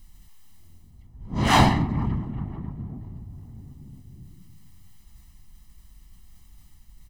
The typical sound heard in space chases when a spaceship passes at high velocity. Can be used for projectiles flying by at high speed too.